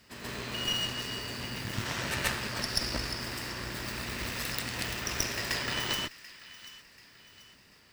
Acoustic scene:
subway station